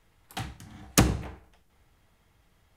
A thin door closing
door-closing, door, door-close